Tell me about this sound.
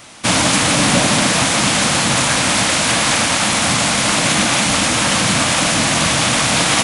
powerful rain, thunder and hailstorm
i recorded in Germany 2013.
A powerful storm including rain, thunder, hailstorm
deutschland, germany, gewitter, hagel, Hagelsturm, hailstorm, nature, rain, regen, relax, relaxation, sleep, sound, thunder, thunderstorm, weather